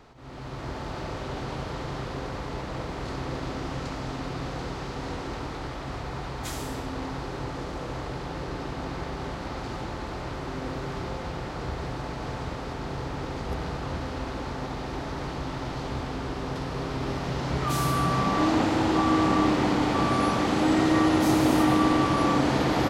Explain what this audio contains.
AE0095 Large machine tears up the sidewalk
The sound of a construction/demolition machine removing pieces of sidewalk and loading it into a dumper truck. Recorded with a Zoom H2.